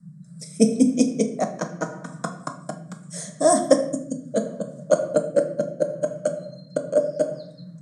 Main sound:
laughter